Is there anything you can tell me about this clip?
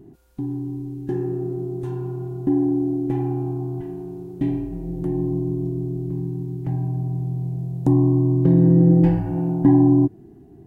Large Indonesian Gong
Gong, Indonesian, large